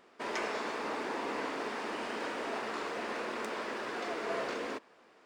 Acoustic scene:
street